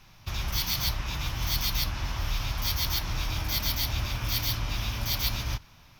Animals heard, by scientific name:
Pterophylla camellifolia